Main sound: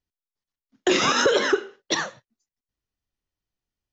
cough